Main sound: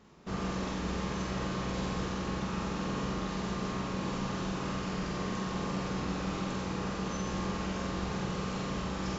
pump